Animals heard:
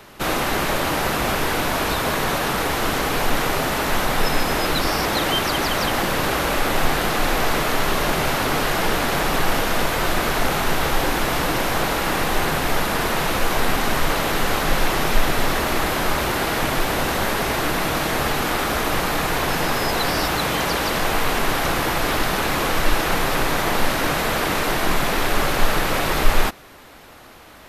Gray-crowned Rosy-Finch, White-crowned Sparrow